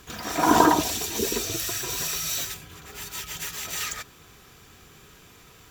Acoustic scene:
kitchen